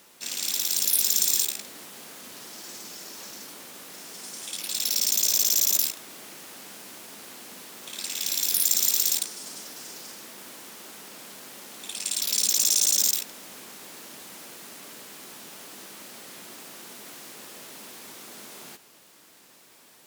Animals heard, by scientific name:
Chorthippus eisentrauti